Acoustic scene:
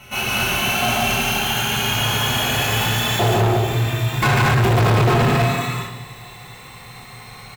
kitchen